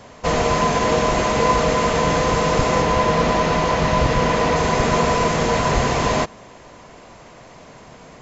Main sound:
fan